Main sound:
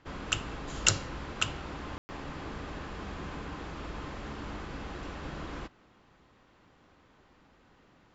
valve